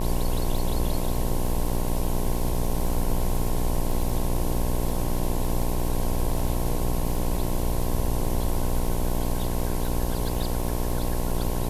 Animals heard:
Hawaii Amakihi, House Finch